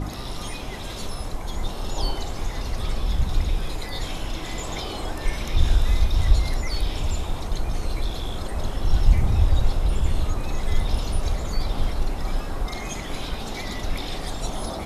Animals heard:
unidentified bird